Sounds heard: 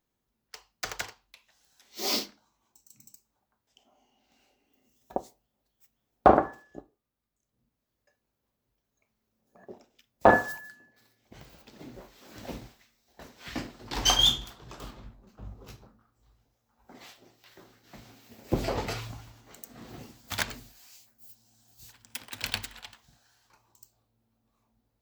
cutlery dishes, keyboard typing, window open close